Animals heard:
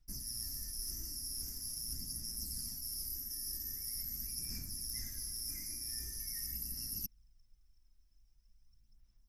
Hauxwell's Thrush